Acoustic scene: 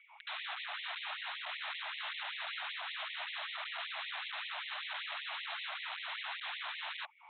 subway station